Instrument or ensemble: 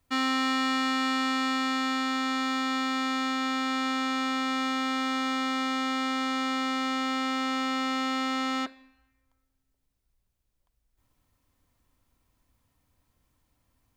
accordion